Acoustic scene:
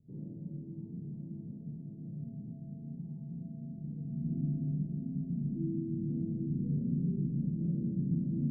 subway station